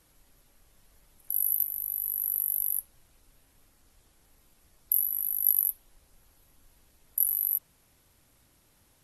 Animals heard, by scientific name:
Cyphoderris monstrosa